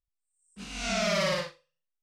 PUT ON THE BRAKES-2 !. Outer world sound effect produced using the excellent 'KtGranulator' vst effect by Koen of smartelectronix.
horror, sci-fi, effect, processed, sound-effect, sound, fx